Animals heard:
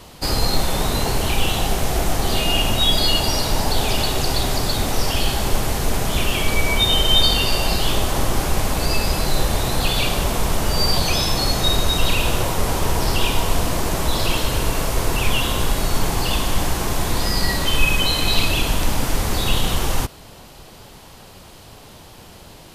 Eastern Wood pewee, Hermit Thrush, Ovenbird, Red-eyed Vireo